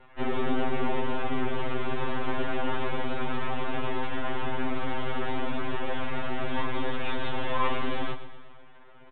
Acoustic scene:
elevator